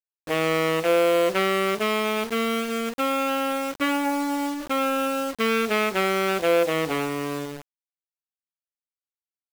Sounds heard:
wind instrument and woodwind instrument, musical instrument, music